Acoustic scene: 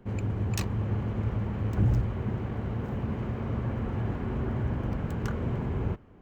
car